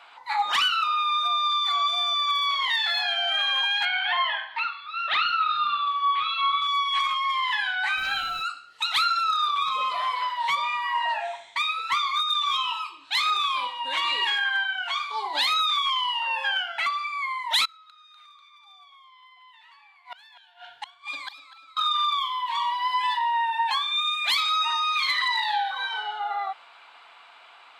Two small but loud dogs tuning in to the ancient call of the wild from primordial doglore recorded with DS-40.
song, canine, howl, inside, singing, dog